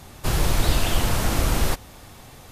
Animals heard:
Red-eyed Vireo